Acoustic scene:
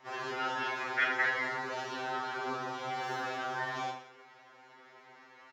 residential area